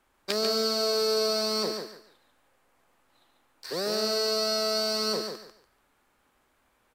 MOBILE VIBRATION
I recorded my smartphone vibrating
Type: samsung galaxy core prime